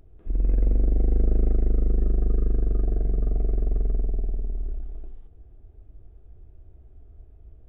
A long monster roar.